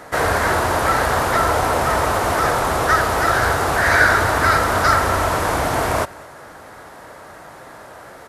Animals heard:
American Crow